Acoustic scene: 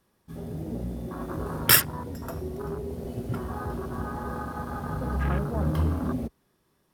restaurant